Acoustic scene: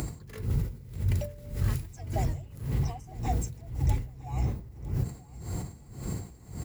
car